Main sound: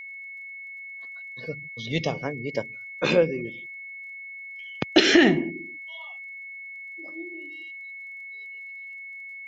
cough